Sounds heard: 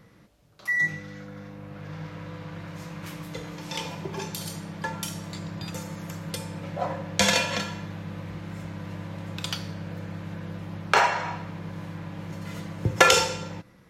cutlery dishes, microwave